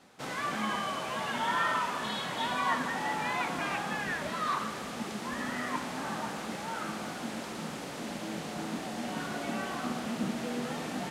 date: 2010, 07th Aug.
time: 05:00 PM
place: WWF lake reserve (Piana degli Albanesi - Palermo, Italy)
description: The sound is a record of some distant voices of young people who eat, drink and make races with the bikes on the shores of beautiful Lake of Piana degli Albanesi. Nearby, on the recorder, the branches of trees moving with the wind.
Palermo, Sicilia, field-recording, lake, nature, rural, soundscape